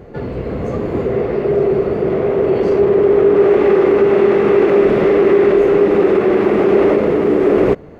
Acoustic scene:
subway